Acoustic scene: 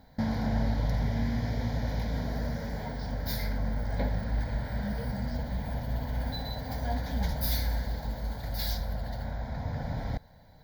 street